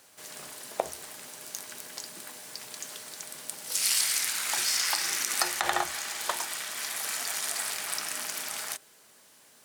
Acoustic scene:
kitchen